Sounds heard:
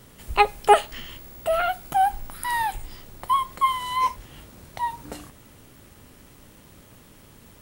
speech, human voice